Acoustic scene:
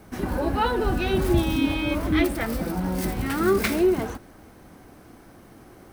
cafe